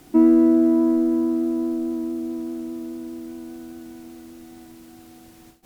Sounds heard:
guitar, plucked string instrument, musical instrument, music